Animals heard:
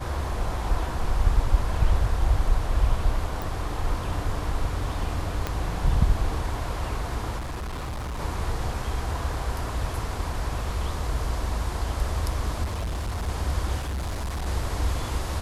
Red-eyed Vireo